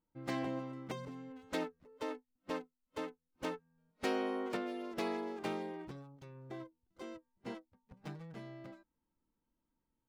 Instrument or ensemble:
acoustic guitar